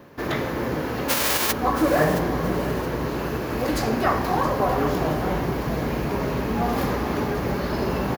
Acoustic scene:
subway station